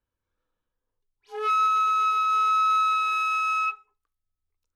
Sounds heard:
wind instrument and woodwind instrument, musical instrument, music